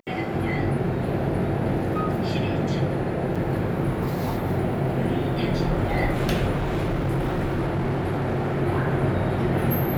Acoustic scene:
elevator